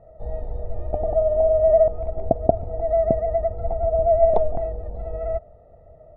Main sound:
mosquito